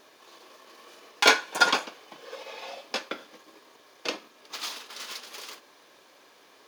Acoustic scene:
kitchen